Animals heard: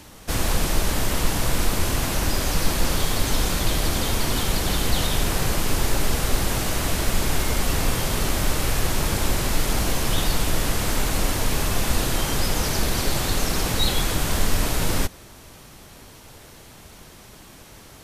Blue-headed Vireo, Canada Warbler, Ovenbird